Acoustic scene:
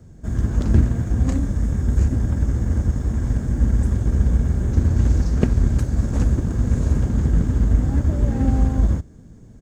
residential area